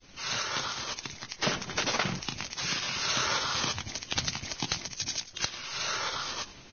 Soundscape EBG Group3
Escola-Basica-Gualtar, Portugal, Soundscapes